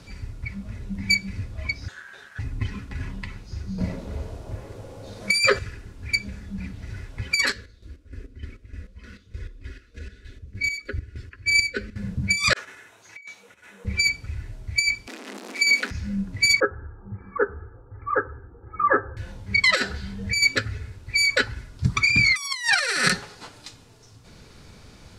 Door Sqeeks 2
This is squeaks from a wooden cabinet door.
Squeak, Metal, Door, Long